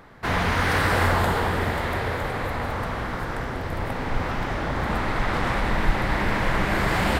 You hear a little of me throughout this track. I took a five minute or so walk to get a salad from a place down the road from me. You will hear cars passing by on the right side of the channel. sound chain: binaural mics-->church audio 9100-->H120